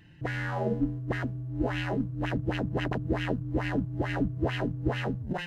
sound of my yamaha CS40M analogue